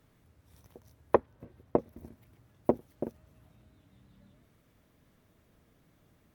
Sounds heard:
walk and footsteps